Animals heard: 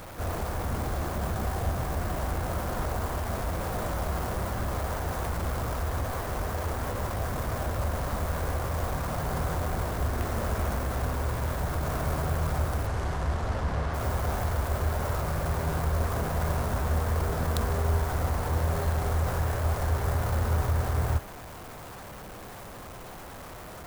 Black-capped Chickadee, unidentified bird